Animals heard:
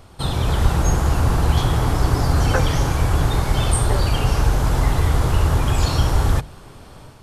Gray Catbird, Song Sparrow, unidentified bird